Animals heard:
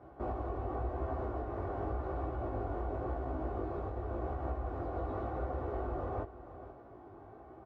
American Goldfinch